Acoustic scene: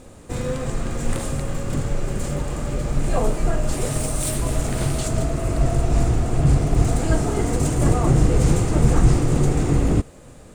subway